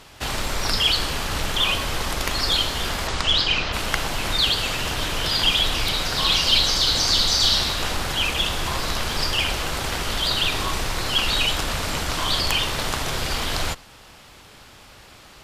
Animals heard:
Common Raven, Ovenbird, Red-eyed Vireo, Scarlet Tanager